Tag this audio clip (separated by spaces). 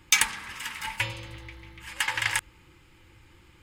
screech ice dry abuse scratch